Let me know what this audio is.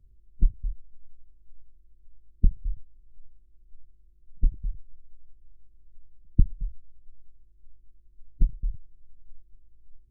Heartbeat Stopping
This is a imitative heartbeat recording. I recorded using a contact microphone (Korg CM-200) connected to my Focusrite 2i2 interface. I attached the microphone to the tip on my middle finger, then with my middle and index finger tapped gently where my finger meets my palm.
This recording features a steady heartbeats the becomes progressively slower and softer, until finally it stops.
I used a Low pass filter to remove most of the treble making the recording sound more accurate to an actual heartbeat. I also removed a low buzz caused by be having to crank the gain high to get my intended sound.
beat, cm-200, Contact, Contact-microphone, Death, Dying, Heart, Heartbeat, Heart-Beat, korg, Medical